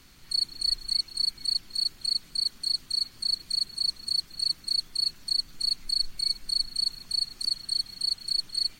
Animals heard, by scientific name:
Gryllus campestris